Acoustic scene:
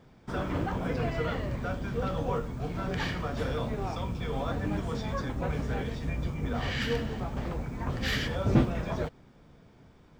crowded indoor